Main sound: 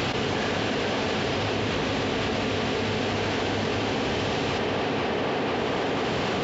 fan